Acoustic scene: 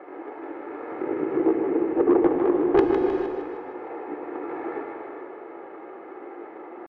residential area